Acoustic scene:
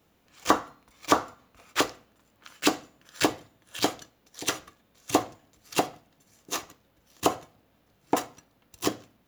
kitchen